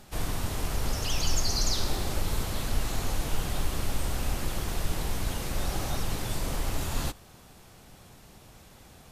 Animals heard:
Chestnut-sided Warbler, Indigo Bunting, Ovenbird, Red-eyed Vireo